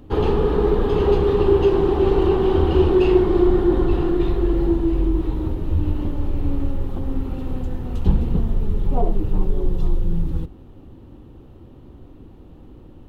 Budapest Metro line 2. from Blaha Lujza tér to Örs vezér tere (five stations). Ambiance sounds were recorded by MP3 player during the trip.
vehicle, field-recording, transport, horror, motor, thriller, subway, budapest, metro, underground, train